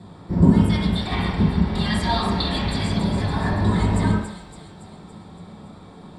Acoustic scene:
car